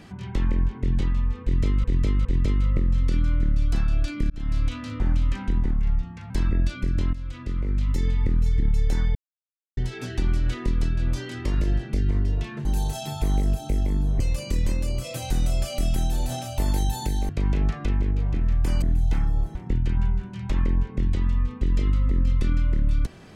Heavy - Jazzy Jam at 94 BPM key of D minor.
Music, Minor, BPM, 04, Loop, D